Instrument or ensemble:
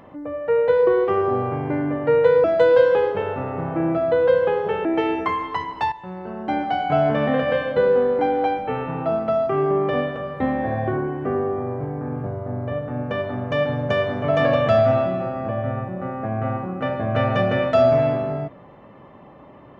solo piano